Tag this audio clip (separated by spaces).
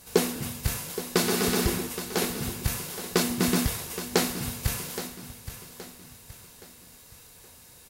120 4 bpm drum fuzzman loops music